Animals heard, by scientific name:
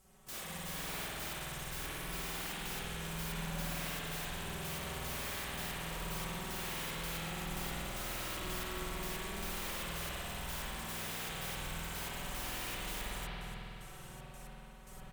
Conocephalus dorsalis